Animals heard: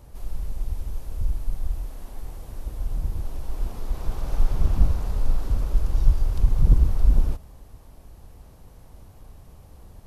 Hawaii Amakihi